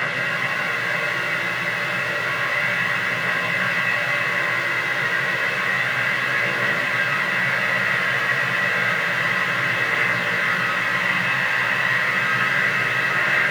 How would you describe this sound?
Starlings loudspeaker - Ciampino
Ciampino Airport: a moment of relative quiet, the noise of people walking and trolley on the asphalt. Suddenly attacks a loudspeaker with an hilarious series of verses of various birds at high volume. Recorded with a Zoom H4n.
Aeroporto di Ciampino: un momento di relativa quiete, persone che camminano e rumore dei trolley sull'asfalto. Improvvisamente attacca un altoparlante con una serie esilarante di versi di vari uccelli ad alto volume. Registrato con uno Zoom H4n.
public-address, field-recording